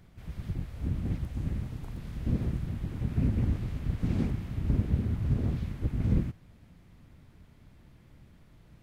windy mountain plains
A windy afternoon on top of a mountain. There is some interference from 4:25 to 4:18. Recorded with a tascam dr-05.
field-recording, mountain, weather, plains, isolated, plain, mountains, clear, wind, nature, windy, gusts